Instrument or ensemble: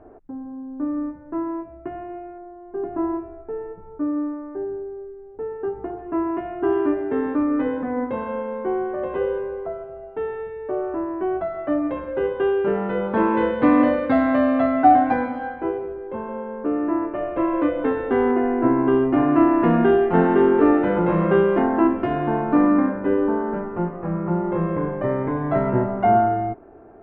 solo piano